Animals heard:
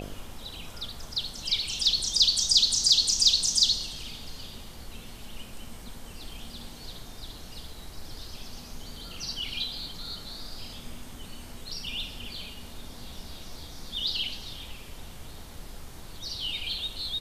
American Crow, Black-throated Blue Warbler, Ovenbird, Red-eyed Vireo, Tennessee Warbler